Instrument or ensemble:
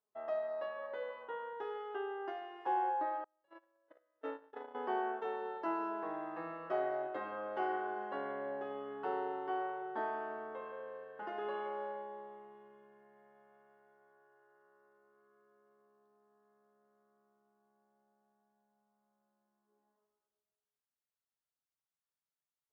solo piano